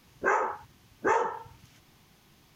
Distant Dog Barks
A dog barking a bit of distance away.